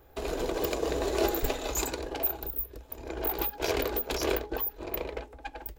Remember granny using a handmill for coffee? All used the same mill, a eight inches wooden cube with a iron handle for rotation, a metal cup which you opened for refill and a drawer for milled b ready-to-use coffee. There was sort of Peace and feeling good when you saw and heared this scean